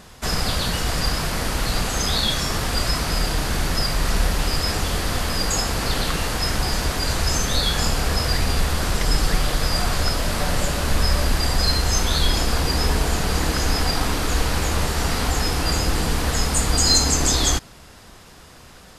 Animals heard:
Rufous-capped Warbler